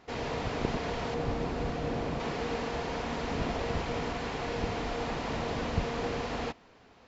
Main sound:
fan